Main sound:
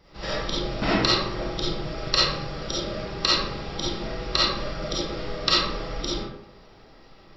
valve